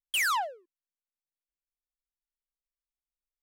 This is high piched sound of noise. Sounds similar to laser. Can use in allot of ways. Made in FL studios.
electric, future, sound-design, computer, science-fiction, machine, electronic, electronics, mechanical, fantasy, buzz, effect, noise, sci-fi, digital